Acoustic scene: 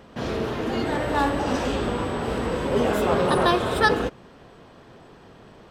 crowded indoor